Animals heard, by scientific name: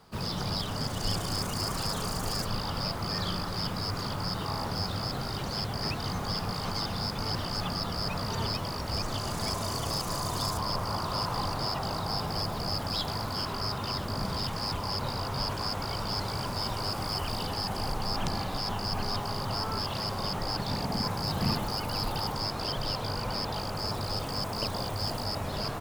Eumodicogryllus bordigalensis